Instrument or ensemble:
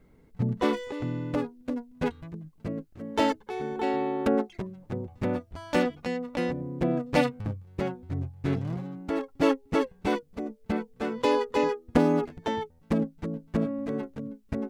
acoustic guitar